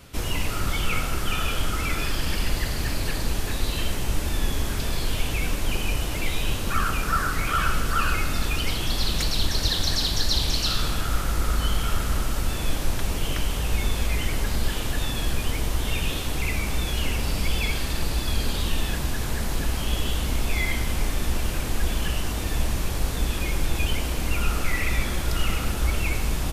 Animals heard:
American Crow, American Robin, Blue Jay, Ovenbird, Pine Warbler, Red-eyed Vireo, Veery